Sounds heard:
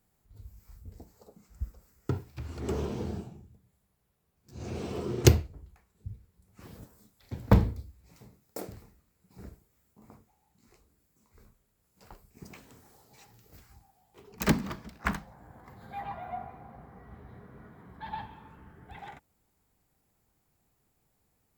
footsteps, wardrobe drawer open close, window open close